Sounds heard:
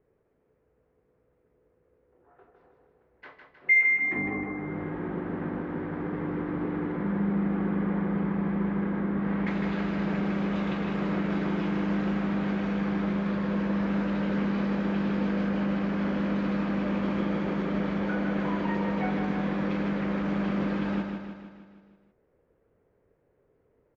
microwave, phone ringing, running water